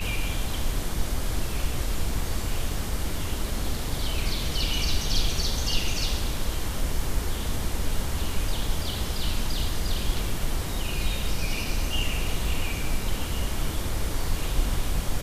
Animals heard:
American Robin, Black-throated Blue Warbler, Ovenbird, Red-eyed Vireo